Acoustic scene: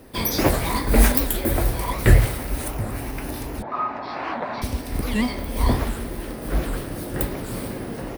elevator